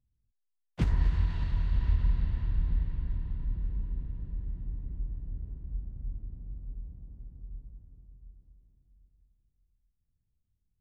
Great for Halloween.
Halloween, impact, sound